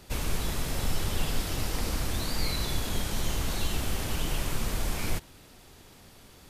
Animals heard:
Black-throated Blue Warbler, Eastern Wood pewee, Red-eyed Vireo, Veery